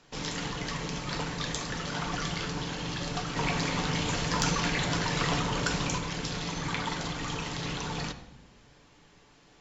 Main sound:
pump